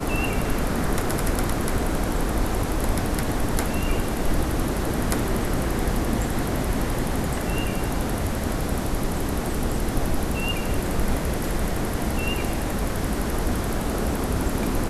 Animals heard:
Tufted Titmouse